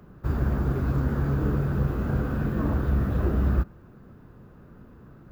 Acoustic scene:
residential area